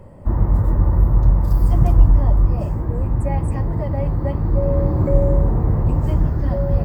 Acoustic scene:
car